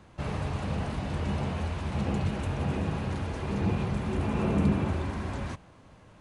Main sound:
rain